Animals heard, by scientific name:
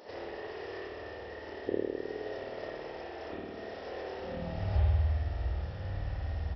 Neocurtilla hexadactyla